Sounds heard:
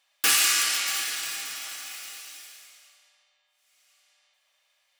hi-hat, cymbal, percussion, musical instrument, music